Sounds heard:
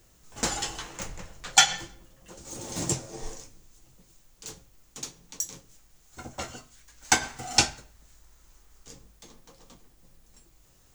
cutlery dishes